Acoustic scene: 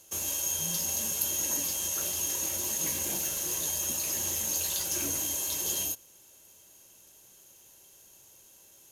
restroom